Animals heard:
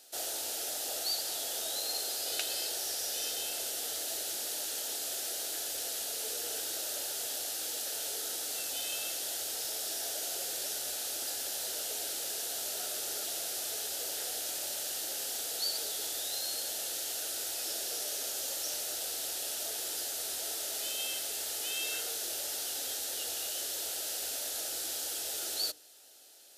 Eastern Wood pewee, Northern Parula, Red-breasted Nuthatch